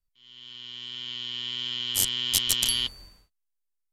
Light-bulb overloading and filament burning through.
50Hz hum increasing in volume ending in the ping of a lightbulb burning through due to overload of voltage or old age.
bulb, burning, electricity, filament, hum, light, through